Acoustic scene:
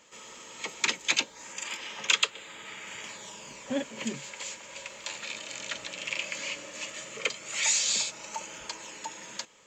car